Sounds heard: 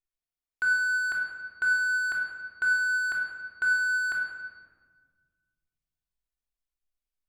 alarm